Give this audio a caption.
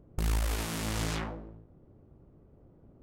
made in fl studio a long time ago
Sound, Synth, synthetic